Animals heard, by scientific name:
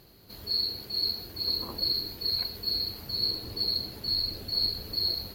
Gryllus bimaculatus